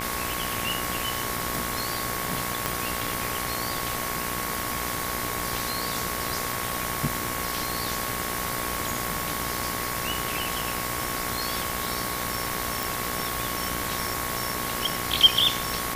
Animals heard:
Common Bulbul